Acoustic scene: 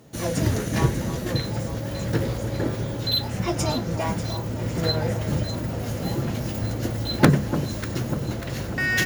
bus